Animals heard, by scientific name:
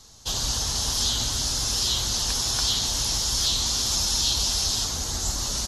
Neotibicen pruinosus